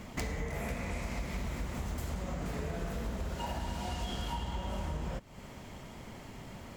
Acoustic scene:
subway station